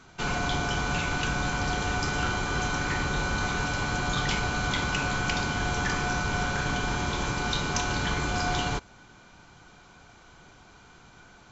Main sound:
pump